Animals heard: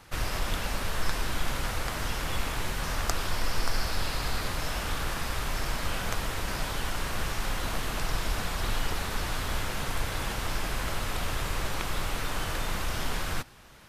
Pine Warbler